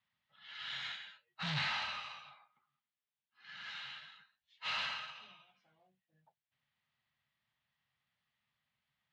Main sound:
sigh